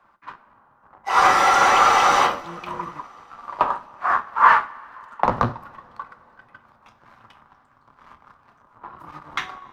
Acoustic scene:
restroom